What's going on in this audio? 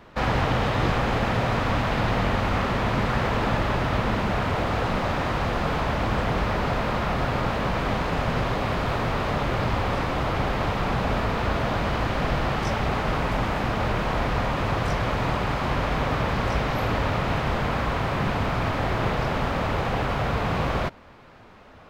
Far ambiance at Luzech
This ambiance has been recorded at Luzech (France) on a hill, far from a bit everything. You can hear the Lot (river) making some filtered white noise.
ambience, ambient, distant, far, field, recording, river, town, village, waterstream, white-noise